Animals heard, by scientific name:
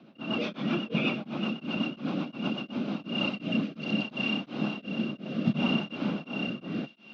Oecanthus pellucens